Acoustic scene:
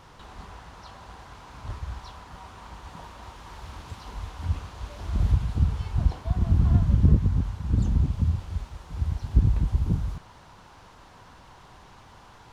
park